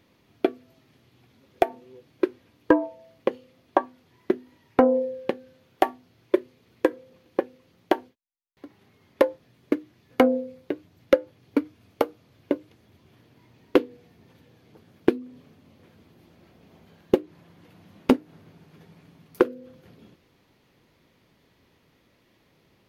Individual hits and slowly played rhythms on bongo drums. Recorded at home on a smartphone - that should explain the background noise.
bongo, bongos, drum, drums, latin, martillo, percussion